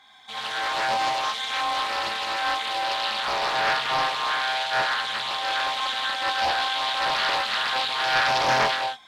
harmonizing fire alarms
Somebody set off the fire alarm, and, as I was running down the stairs, I heard something beautiful.